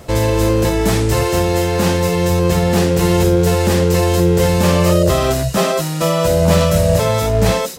This sound was recorded December 11, 2013, using an Alesis QS8, a Roland 550W Keyboard Amp, the DM1 App for the iPad 2, an M-Audio PreAmp, and MultiTrack Recording Software: Sonar 6 Studio.